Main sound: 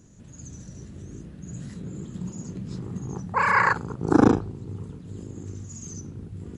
cat meow